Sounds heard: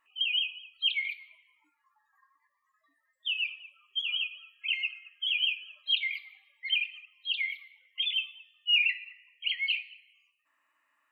chirp and tweet, bird vocalization and bird call and bird song, bird, wild animals, animal